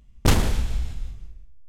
2nd cannon-like boom. Made in Audacity.